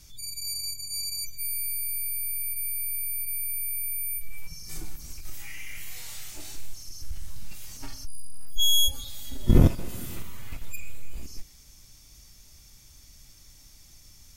dare-26 txt file1
Over 4000 of text files copied to one folder and glued together using command "copy /b *.txt output.raw".
Strongly dehissed, normalized.